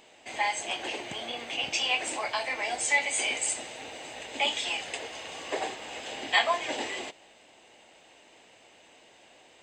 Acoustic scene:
subway